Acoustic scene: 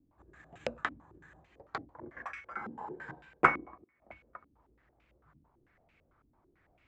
kitchen